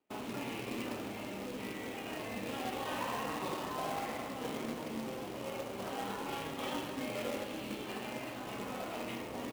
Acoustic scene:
crowded indoor